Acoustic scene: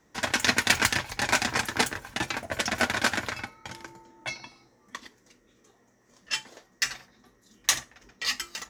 kitchen